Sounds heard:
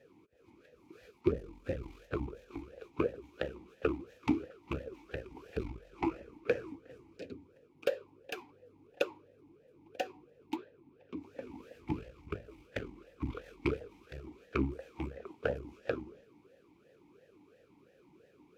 footsteps, light switch